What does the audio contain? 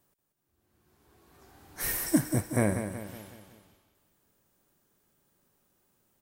44) Cait laugh
foley for my final assignment, an attempt at a sassy giggle
giggle, foley, laugh